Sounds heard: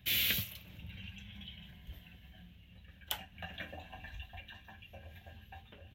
light switch, running water